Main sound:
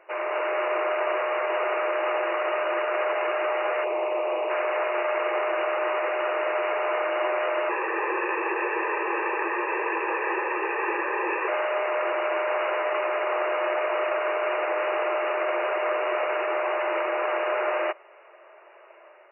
vacuum cleaner